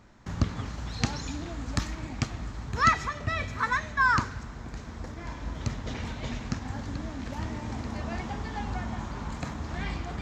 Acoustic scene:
residential area